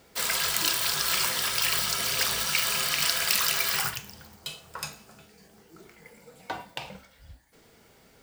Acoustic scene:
restroom